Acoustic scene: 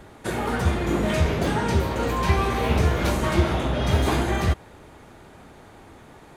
cafe